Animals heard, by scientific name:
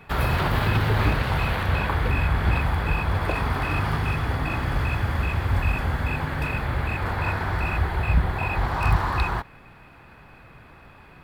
Oecanthus fultoni